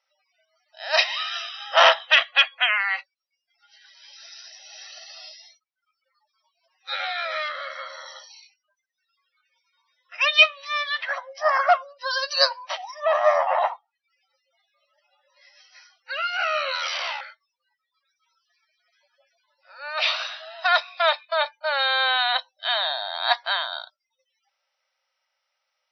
angry noises
me making sounds of anger and frustration, just in case I may need them for cartoons or what not. I'm a girl by the way